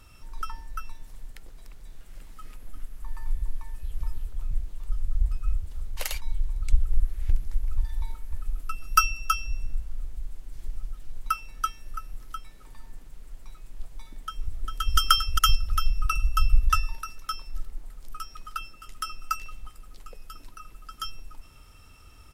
grece naxos walking 3
A man is walking in a small path near Tsikalario in the greek island of Naxos. He talks to the goat and stops to take some photos. Wind can be heard.
birds, breath, circadas, greece, immersive, naxos, tsikalario, walk, walking, wind